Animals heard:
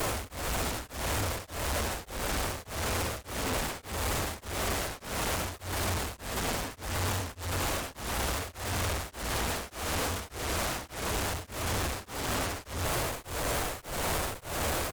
Black-capped Chickadee, Northern Cardinal